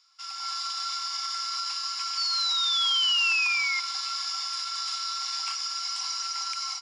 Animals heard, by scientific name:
Boana lundii